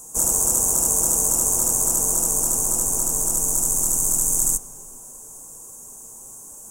On spectroscope the sample displays animation of rotating alarm-clock. Sample done by programming position of samples. Programming done in AMOS Amiga Basic on Unix Amiga Emulator UAE.
alarm-clock, animation, bell, clock, spectroscope, time